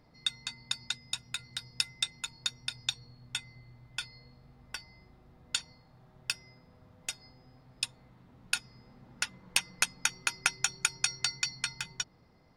tin-can
The sound was created by smacking a metal fork against a sidewalk.
metal, tapping, tin, tin-can